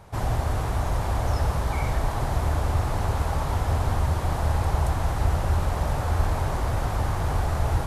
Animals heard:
Gray Catbird